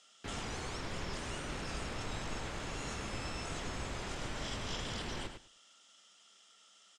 OP Bohrer 10
Geräusche aus einem Operationssaal: Drill noise with clinical operating room background, directly recorded during surgery
usche, clinical, noise, OP, Operationssaal, OR, Ger, surgery, Klinischer, Theater, Operating